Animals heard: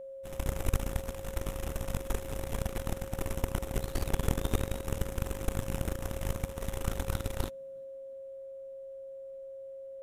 Eastern Wood pewee, Ovenbird